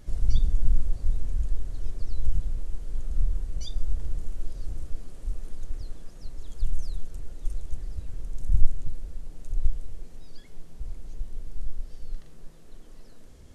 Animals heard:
Hawaii Amakihi, House Finch